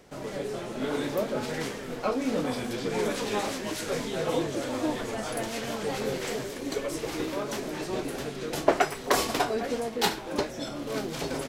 recorded inside of a teashop in paris.
tea, people, talking, interior, french, store, shop, paris